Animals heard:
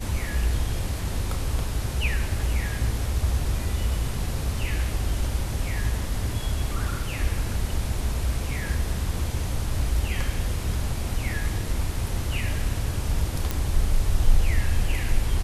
Red-bellied Woodpecker, Veery